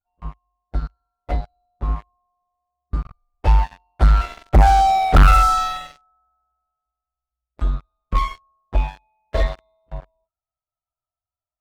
2023-01-07-childrens-toy-2x-contact-005
toy instrument recorded with contact microphones